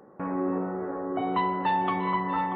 My Casio synth piano with distortion and echo applied. An excerpt from a longer recording.